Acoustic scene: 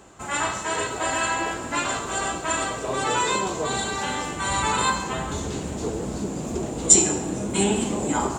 subway station